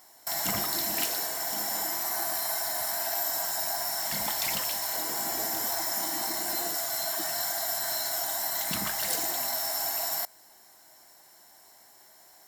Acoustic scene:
restroom